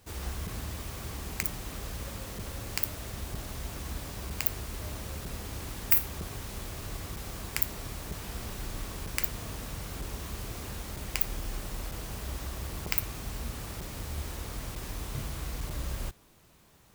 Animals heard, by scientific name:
Poecilimon ornatus